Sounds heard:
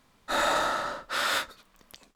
breathing, respiratory sounds